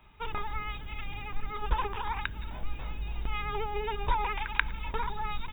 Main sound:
mosquito